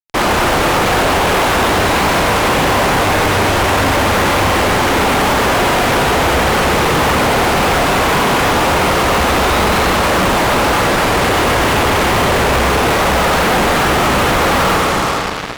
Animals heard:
Eastern Wood pewee